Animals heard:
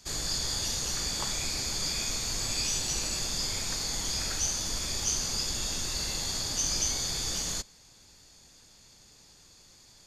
unidentified bird